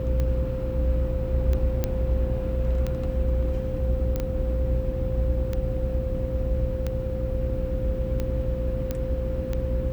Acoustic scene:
car